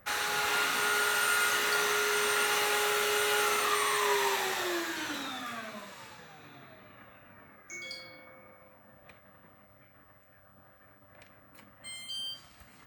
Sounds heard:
phone ringing, vacuum cleaner